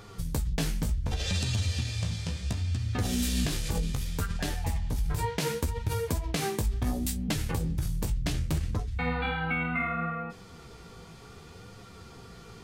An instrumental piece I made in GarageBand for something called Victors Crypt!
I combined a beat I made on a drum machine with one I made on sampled drums to make it really swing. I added a cocky simple bassline to build more sounds to. Strings, horns and synth sounds were added as well....
Could be useful in anything cool, intro, outro, game, dark, eerie, spooky, creepy, scary, horrific, mysterious, crime-ish, thrilling or whatever comes to mind.